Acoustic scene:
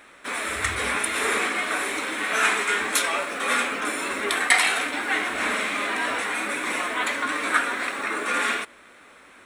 restaurant